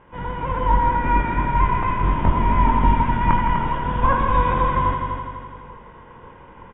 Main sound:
mosquito